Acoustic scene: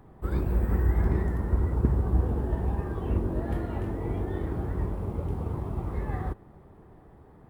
residential area